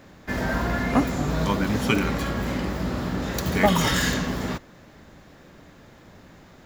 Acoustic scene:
cafe